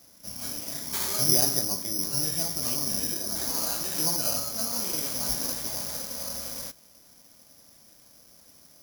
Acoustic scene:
restaurant